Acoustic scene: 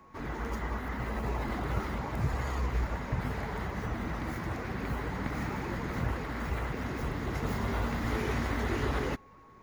street